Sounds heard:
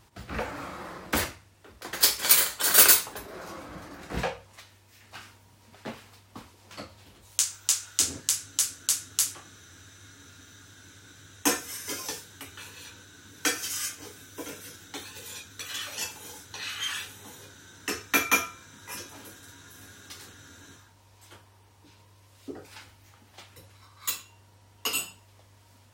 cutlery dishes, footsteps, wardrobe drawer open close